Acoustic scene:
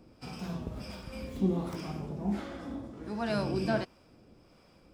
restaurant